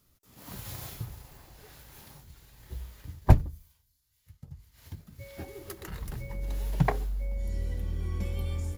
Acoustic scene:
car